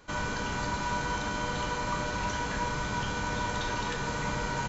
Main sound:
pump